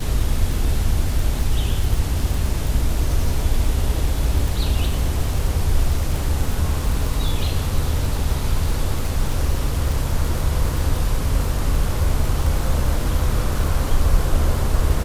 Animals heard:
Blue-headed Vireo, Ovenbird